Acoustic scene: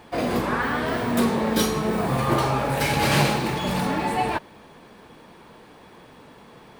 crowded indoor